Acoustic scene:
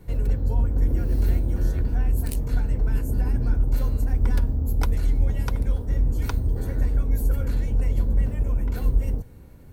car